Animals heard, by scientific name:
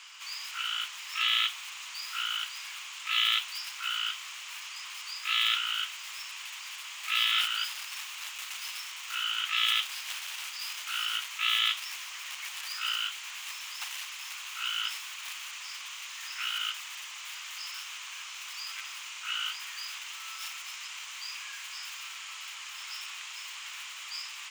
Scinax perereca